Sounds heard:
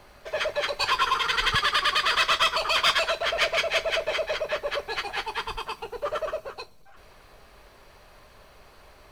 bird vocalization and bird call and bird song, bird, wild animals, animal